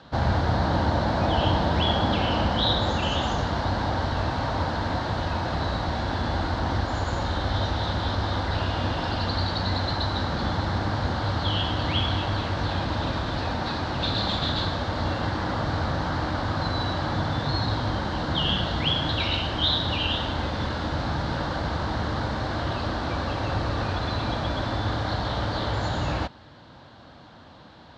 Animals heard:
Red-winged Blackbird, Scarlet Tanager